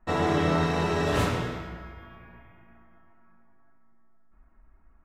Robo Walk 05A
A giant robot taking a single step described using various instruments in a crescendo fashion.
Orchestral, Cluster